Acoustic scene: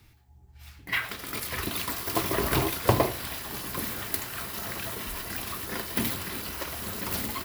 kitchen